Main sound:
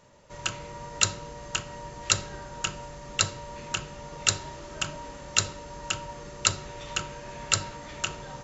valve